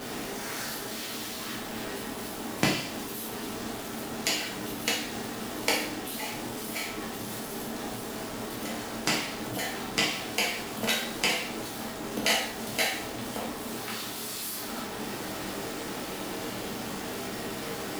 Chopping on hard surface